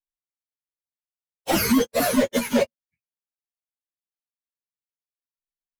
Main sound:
cough